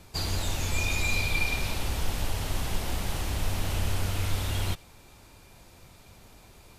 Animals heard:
Black-and-white Warbler, Eastern Wood pewee, Tufted Titmouse